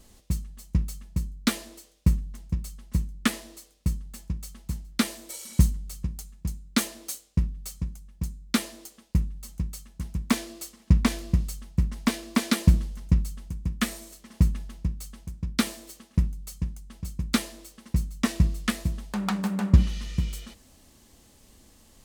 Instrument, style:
drum kit, rock